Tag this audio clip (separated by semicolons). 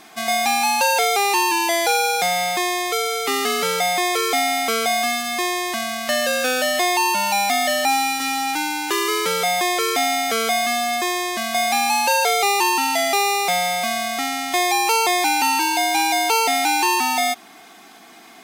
Ice; cream; chime